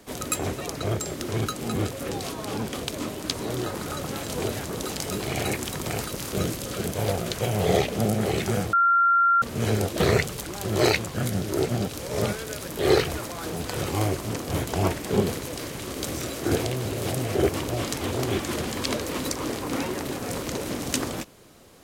Lappi, poroerotus, porot ajetaan kirnuun / Lapland, reindeer round-up, separation, a herd of reindeer is driven into a churn, bells, grunting, dog, human voices
Lauma poroja aitauksessa, porot ajetaan kirnuun, ääntelyä, roukumista, kelloja, koira haukkuu, ihmisääniä.
Paikka/Place: Suomi / Finland / Inari, Hirvassalmi
Aika/Date: 13.01.1977
Field-Recording, Finland, Finnish-Broadcasting-Company, Lapland, Lappi, Poro, Porotalous, Reindeer, Reindeer-farming, Soundfx, Suomi, Talvi, Tehosteet, Winter, Yle, Yleisradio